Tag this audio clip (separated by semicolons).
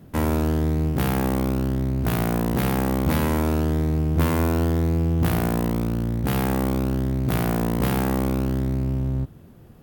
Keyboard; PSS-370; Yamaha